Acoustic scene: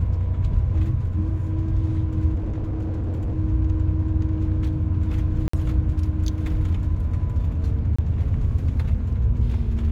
car